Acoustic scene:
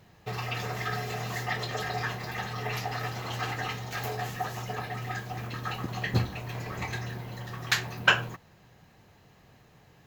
restroom